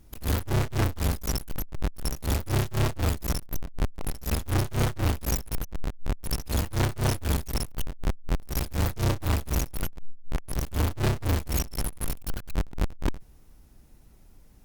There's been a breach in the hackframe. Prepare to launch diagnostic security mi55iles.
abstract, crunchy, digital, fold, electric, sound-design, sfx, breach, glitch, hack, sounddesign, robobrain, glitchmachine, strange, buzz, noise, machine, generate, droid, interface, telemetry, sound-effect, electronic, future, click, soundeffect, distorted, sci-fi, robotic, diagnostics